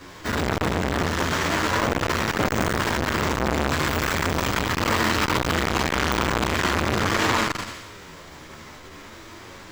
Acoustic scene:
street